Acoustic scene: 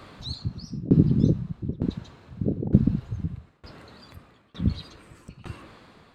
street